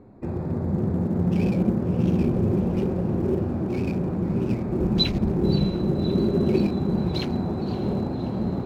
outside amb with figure of 8
recorded on back porch birds ambience etc...
signal chain is: Pyle pdmic45 condenser sent to left channel of an art usb dual pre mic preamp... right channel Nady rsm4 plus 20 db selected...
both channels sent to a Zoom H1... Post done in reaper.
Phase flip and panned figure of 8 to sides and left condenser mono for mid side
ribbon-mic, Nady-rsm4, suburb, birds, ambience, s, field-recording, mid-side, outside, nature, m